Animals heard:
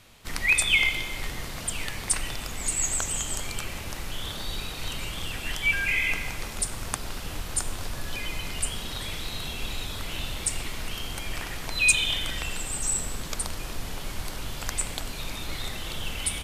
Bay-breasted Warbler, Eastern Chipmunk, Rose-breasted Grosbeak, Veery, Wood Thrush